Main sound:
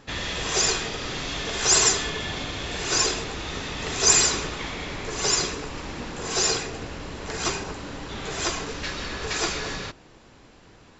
slide rail